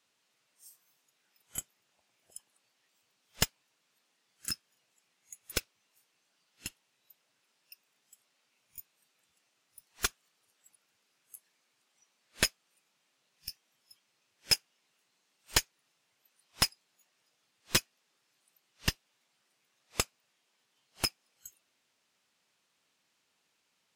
Bats at Hampstead Ponds
Bats, location-recording, Nature